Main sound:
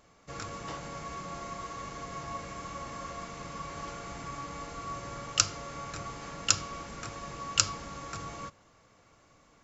valve